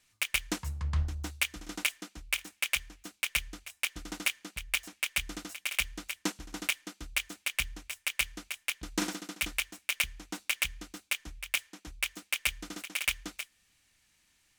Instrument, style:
drum kit, neworleans